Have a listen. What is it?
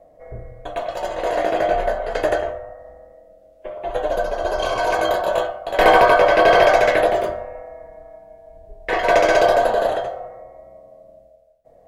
radiator run
Running a car key along a large radiator. Recorded with a contact mic taped to the radiator going into a camcorder.
clang, contact, hit, metallic, percussion, radiator, ring